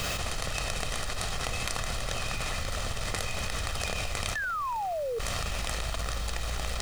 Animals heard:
American Robin